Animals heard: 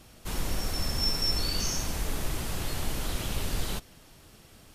Black-throated Green Warbler, Ovenbird